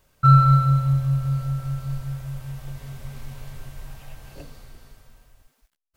multisample pack of a collection piano toy from the 50's (MICHELSONNE)
toy, michelsonne